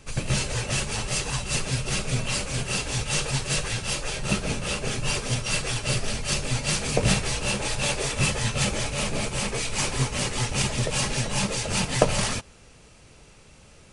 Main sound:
hammer